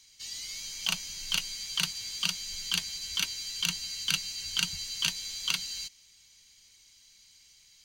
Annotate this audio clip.
WD Protege BB - 5400rpm - BB
A Western Digital hard drive manufactured in 2000 close up; it's broken, so you'll hear the click of death.
(wd 100 - 2000)